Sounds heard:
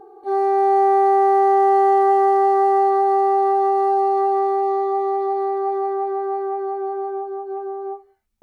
wind instrument and woodwind instrument, musical instrument, music